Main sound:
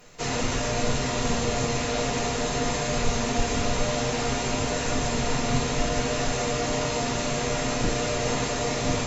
fan